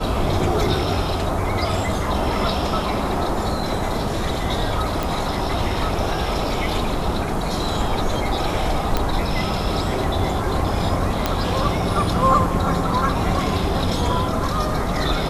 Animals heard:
Canada Goose, Red-winged Blackbird, unidentified bird